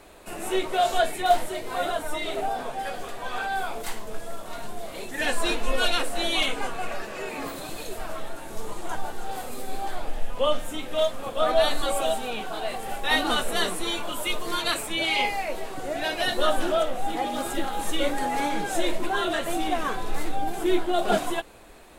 Street fair with salesman shouting
Sound of a street fair with a salesman shouting for selling apples and mangos with crowd noise. Portuguese language. Recorded in São Paulo city in Brazil, 2019.
brazil, rua, street-fair, vendedor